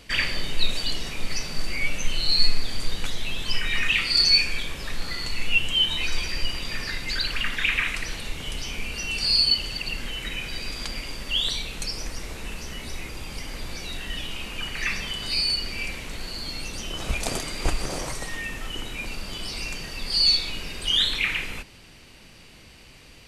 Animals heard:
Apapane, Hawaii Creeper, Iiwi, Omao